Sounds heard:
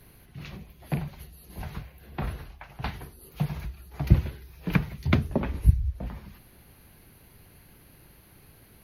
footsteps